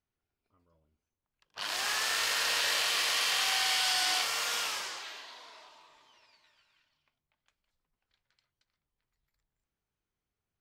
electric drill recorded fairly close